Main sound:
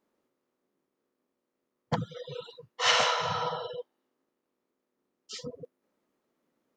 sigh